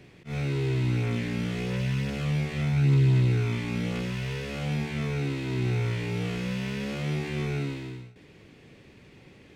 Sound created using Madrona Labs Kaivo and resampled in Ableton Live
Hard, Lead, Modeling, Synth